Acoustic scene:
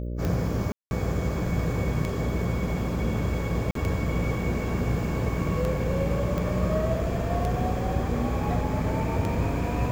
subway